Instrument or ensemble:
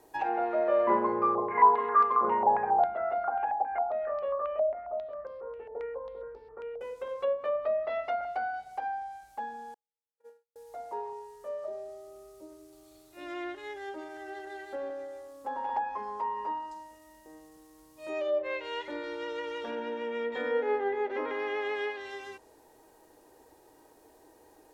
accompanied violin